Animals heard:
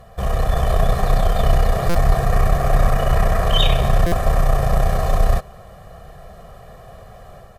Blue-headed Vireo, Common Yellowthroat, Purple Finch